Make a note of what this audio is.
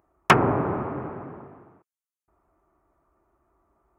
This sound was created using Frequency Modulation techniques in Thor (a synth in the Reason DAW).